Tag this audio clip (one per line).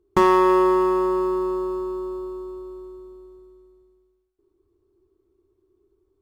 acoustic
guitar
multisample